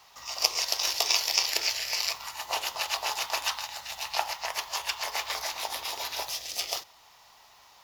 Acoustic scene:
restroom